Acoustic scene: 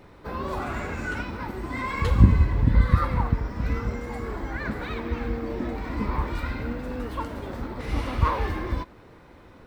park